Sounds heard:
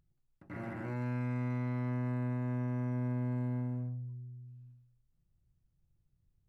bowed string instrument, musical instrument, music